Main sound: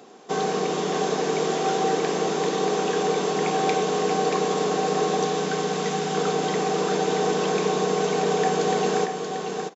pump